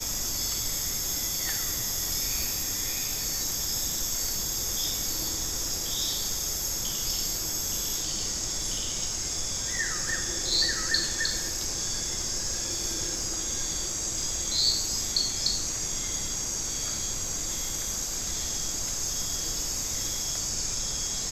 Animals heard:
Buff-throated Woodcreeper, Fasciated Antshrike, Hauxwell's Thrush, Rufous-fronted Antthrush